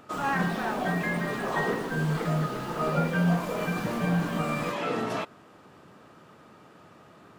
Walk through Arcade in Blackpool England with many different video games and machines.
arcade, game, games, hall, sounds, video